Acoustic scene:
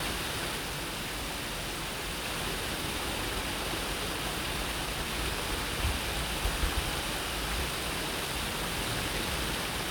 park